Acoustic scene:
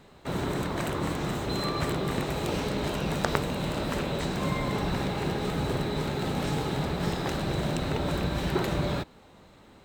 subway station